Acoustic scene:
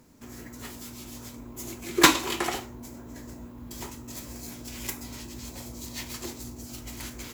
kitchen